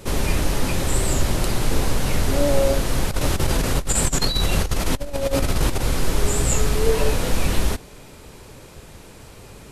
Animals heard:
Andean Solitaire